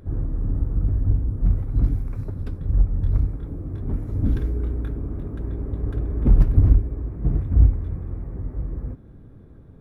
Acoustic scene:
car